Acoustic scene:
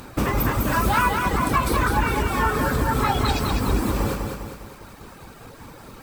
park